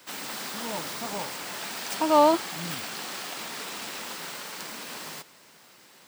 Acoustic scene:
park